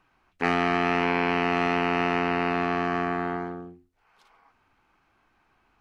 Sax Baritone - F3
Part of the Good-sounds dataset of monophonic instrumental sounds.
instrument::sax_baritone
note::F
octave::3
midi note::41
good-sounds-id::5532